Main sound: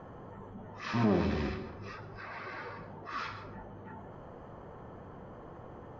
sniff